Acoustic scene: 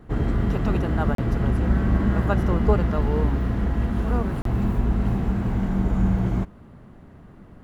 subway